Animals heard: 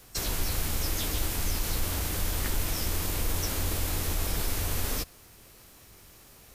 Eurasian Skylark